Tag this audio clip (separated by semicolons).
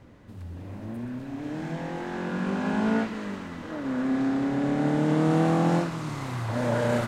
Lotus; Gear-Change; In-Car; Sports-Car